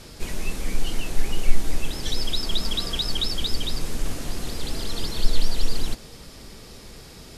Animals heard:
Hawaii Amakihi, Red-billed Leiothrix